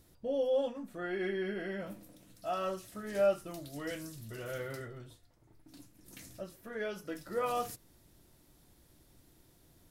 Myself in the kitchen, talking random stuff whilst washing a kitchen utensil.
(Recorded on ZOOM H1)
talking, singing, cooking, sink, washing